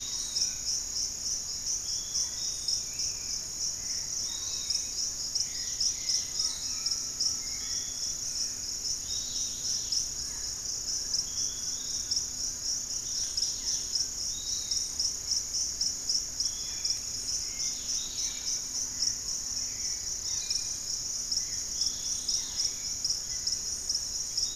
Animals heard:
Barred Forest-Falcon, Dusky-capped Greenlet, Fasciated Antshrike, Hauxwell's Thrush, Piratic Flycatcher